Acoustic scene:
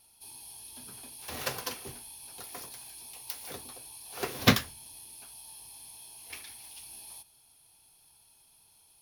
kitchen